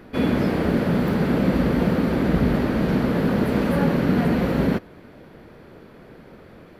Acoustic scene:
subway station